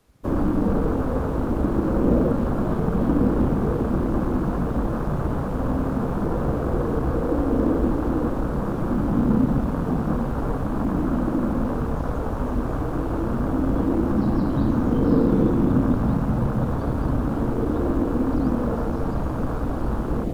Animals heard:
Dusky Flycatcher, Fox Sparrow